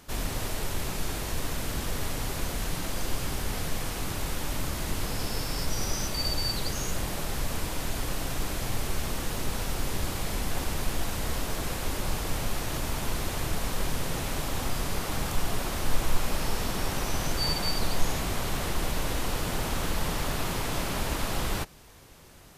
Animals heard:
Black-throated Green Warbler